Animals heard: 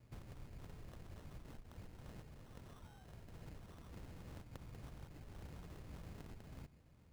Black-throated Green Warbler, Eastern Wood pewee, Red-winged Blackbird